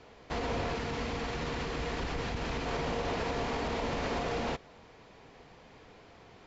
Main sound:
fan